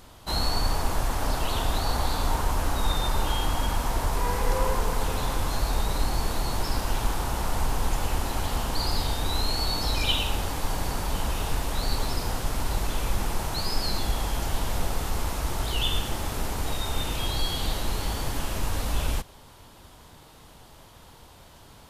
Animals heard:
Black-capped Chickadee, Black-throated Green Warbler, Eastern Phoebe, Eastern Wood pewee, Red-eyed Vireo